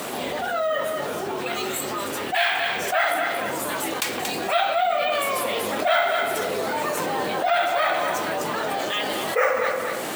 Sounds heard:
dog, domestic animals and pets, animal